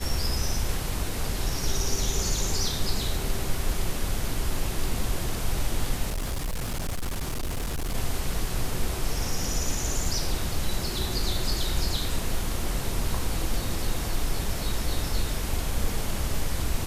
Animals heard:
Black-throated Green Warbler, Northern Parula, Ovenbird